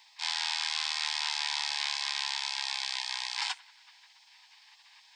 electro fart
Electro drone fart
fart, alien, space, retro